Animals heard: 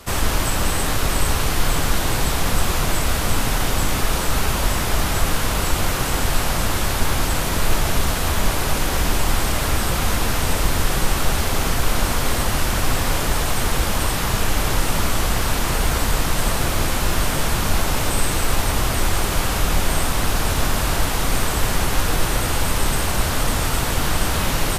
Golden-crowned Kinglet